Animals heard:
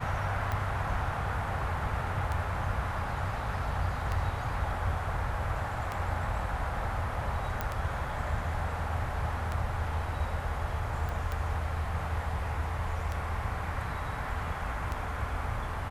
Black-capped Chickadee, Northern Cardinal, Ovenbird